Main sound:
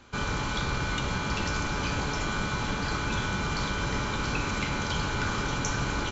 pump